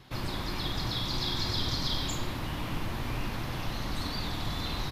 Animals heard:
Chipping Sparrow, Eastern Wood pewee, Ovenbird, Unknown